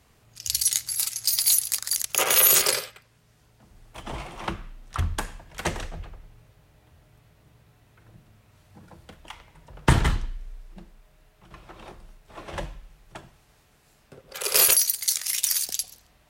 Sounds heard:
keychain, window open close